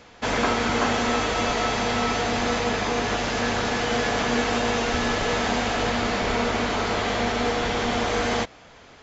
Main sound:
fan